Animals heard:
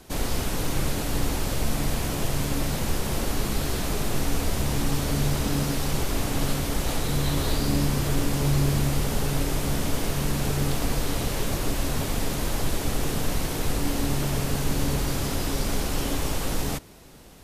Black-throated Blue Warbler